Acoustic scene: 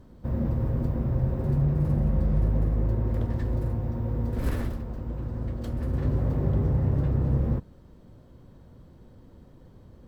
bus